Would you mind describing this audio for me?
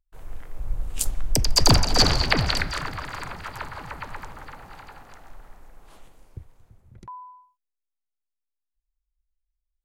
Thrown a rock at a frozen lake in the middle of wintery Alaska.
northern lights were lit.